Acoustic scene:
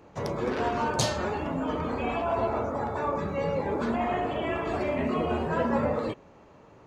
cafe